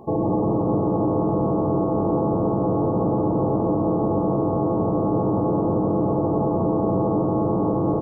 BeeOne Loop 20130528-143208
Mad Loop made with our BeeOne software.
For Attributon use: "made with HSE BeeOne"
Request more specific loops (PM or e-mail)
electronic, ambient, experimental, background, loop